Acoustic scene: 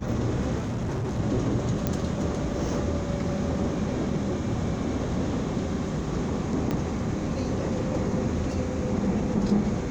subway